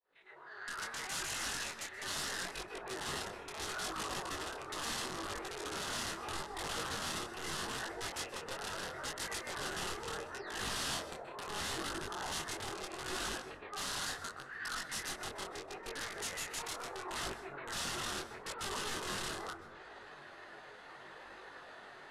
Scary screaming frogs
A quite scary recording full of screaming frogs and toads. Recorded near by a pond in Czech Republic, Brno. After a minute, a really big rumble begins.
Recorded with Tascam DR 22WL, tripod, windscreen.
ambience, birds, brno, croak, field-recording, frog, frogs, marsh, nature, pond, swamp, toads